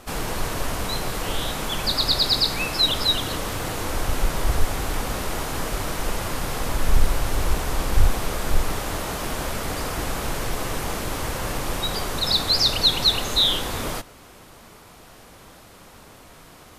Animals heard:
Fox Sparrow